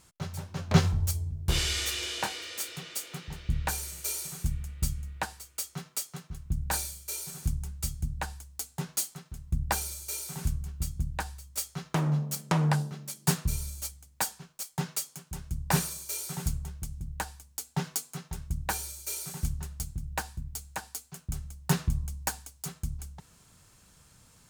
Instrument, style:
drum kit, funk